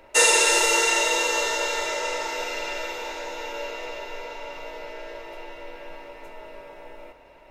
Ride cymbal from my friends neglected kit.
drums, live, percussion